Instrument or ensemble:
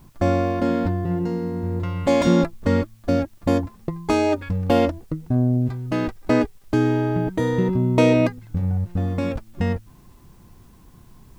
acoustic guitar